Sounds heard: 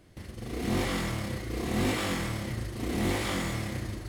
accelerating and revving and vroom, engine